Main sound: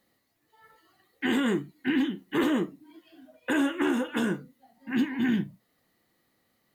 throat clearing